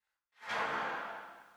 I hope this sound is realistic enough for your projects. Maybe i will add some spotlights in the future